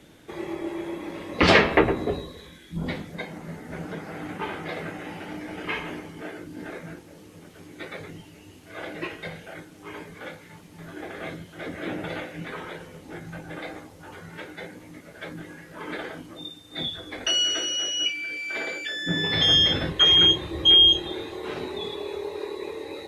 Elevator record20151219023732
calling the elevator. then background noise of it moving.
background-noise, elevator, opening